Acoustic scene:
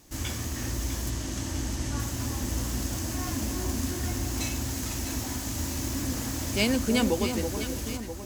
restaurant